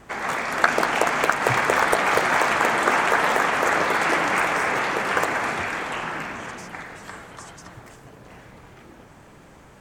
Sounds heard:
applause, human group actions